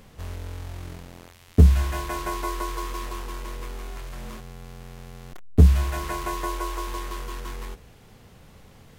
CINEMATIC Sound Effect for Short Film Previews
An adrenaline sound created to emphasize action in trailers or dramas in short film trailers. Much luck!
- Allan k.Zepeda
adrenaline, bass, cinema, cinematic, dramatic, film, Hollywood, Movie, orchestral, short, soundtracks, trailer